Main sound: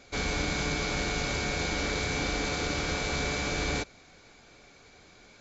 pump